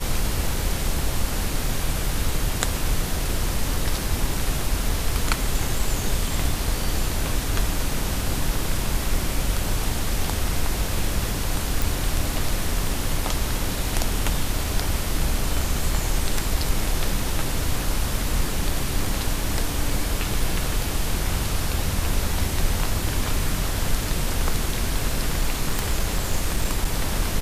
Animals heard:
Black-and-white Warbler